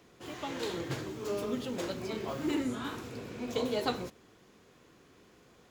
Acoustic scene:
restaurant